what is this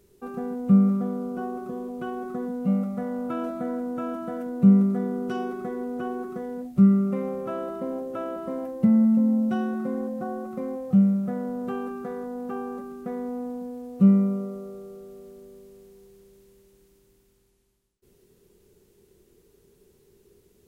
PRELUDE IN G MAJOR
This is something that my on-line teacher has me playing. I took up the guitar again and even though this is a short piece it has a certain beauty to it. It should be played faster, but I think it also sounds nice at this tempo. The recording has a hiss and I don't know why as my recorder is a Yamaha Pocketrak. I tried editing out the hiss in Sound Forge but it also took away some of the music sound, so this is it as recorded. Thanks. :^)